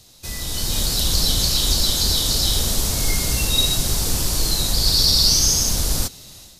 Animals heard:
Black-throated Blue Warbler, Hermit Thrush, Ovenbird, Red-eyed Vireo